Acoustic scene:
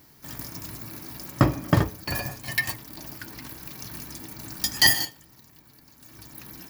kitchen